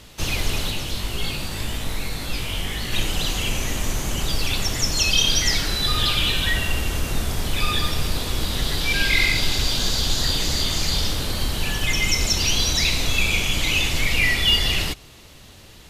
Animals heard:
Black-and-white Warbler, Black-capped Chickadee, Blue Jay, Chestnut-sided Warbler, Eastern Wood pewee, Ovenbird, Red-eyed Vireo, Rose-breasted Grosbeak, Wood Thrush